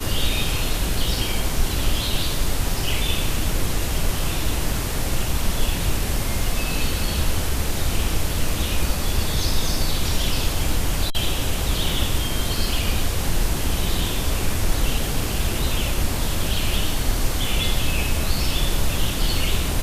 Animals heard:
Hermit Thrush, Indigo Bunting, Red-eyed Vireo, Wood Thrush